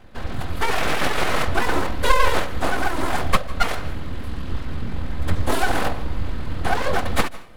Embankment - Standing on pier: squeezing bridge
ambiance, ambience, ambient, atmosphere, background-sound, city, field-recording, general-noise, london, soundscape